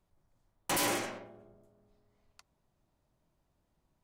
Metal on metal.
clang, dong, metal, metallic, ping, ring